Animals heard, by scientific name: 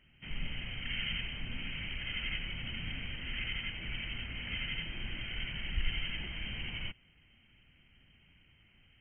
Pterophylla camellifolia